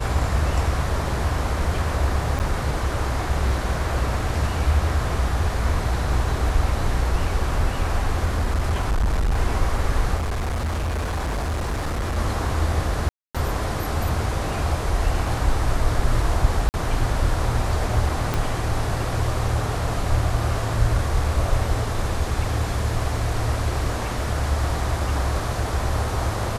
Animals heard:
Red-winged Blackbird, unidentified bird